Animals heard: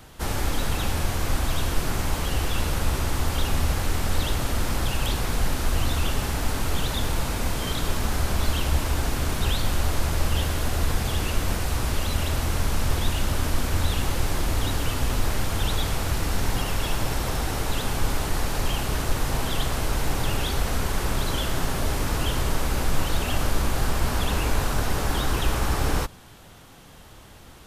Dark-eyed Junco, Red-eyed Vireo